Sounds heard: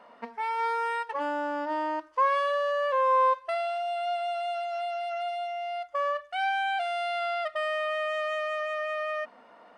wind instrument and woodwind instrument, musical instrument, music